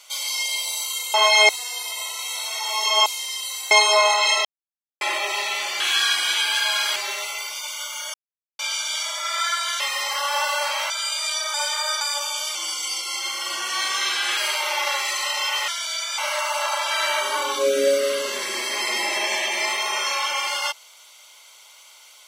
07 chant bunker (06 reverse, harmonic adder, reverb)
strange sound design. Sixth step of processing of the bunker singing sample in Ableton.
abstract, effect, freaky, future, fx, High-pitched, reverb, sci-fi, sfx, sound-design, sounddesign, soundeffect, strange, weird